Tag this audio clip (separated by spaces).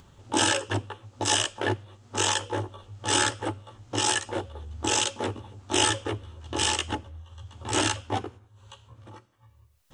mechanical metal movie-sound screw-driver tools